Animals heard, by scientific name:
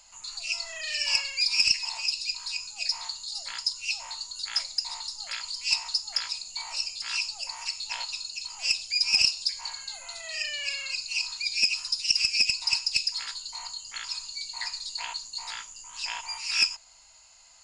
Dendropsophus minutus, Dendropsophus nanus, Leptodactylus elenae, Physalaemus albonotatus, Physalaemus cuvieri, Pithecopus azureus, Scinax fuscovarius